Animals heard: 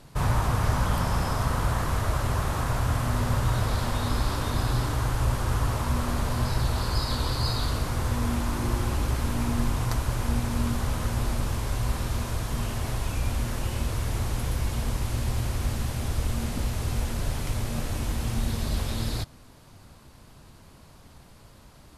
Common Yellowthroat